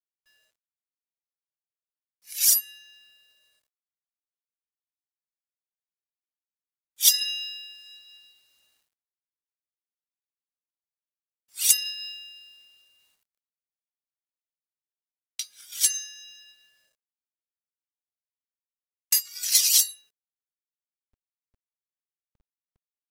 Mono recording of a student drawing a small knife or dagger. The classic shwing! SFX.
Recorded and performed by students of the Animation and Video Games career from the National School of Arts of Uruguay, generation 2021, during the Sound Design Workshop.
Oktava MK-12 with HC and LC Capsules
Zoom H4n
blade, sheath, knife, metal, shing, sword, draw, scrape, shwing, unsheath, medieval, dagger, ring, scabbard